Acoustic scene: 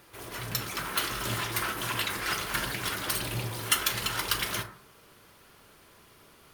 kitchen